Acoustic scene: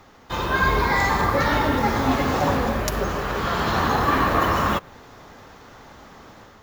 park